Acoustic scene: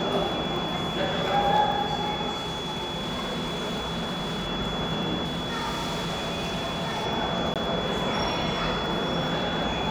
subway station